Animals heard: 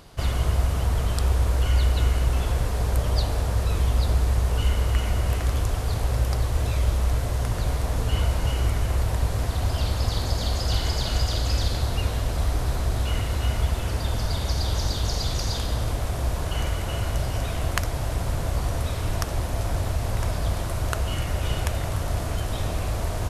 American Goldfinch, Ovenbird, Red-bellied Woodpecker